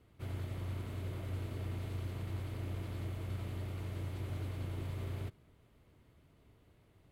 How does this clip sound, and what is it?
Have you ever been inside a computer room, where a few computers are turned on?
This sound clip is meant to be the kind of sound you'd hear in such a room.
This sound was made using my own computer, but also my fridge and the fan in my bathroom.
computer, layered-recording, server, loop